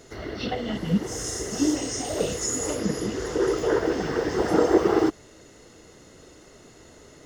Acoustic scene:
subway